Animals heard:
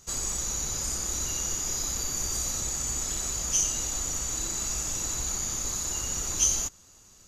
unidentified bird